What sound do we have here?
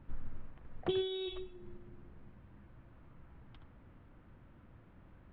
Car horn sounding